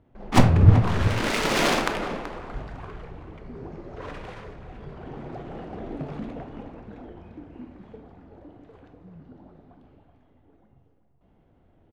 5 meters dive
someone is diving from the 5 meters diving board.
Big splash and water movements.Outdoor pool, birds around.
France, 2012.
Recorded with Schoeps AB ORTF
recorded on Sounddevice 744T
diving, dive, water, pool, diving-board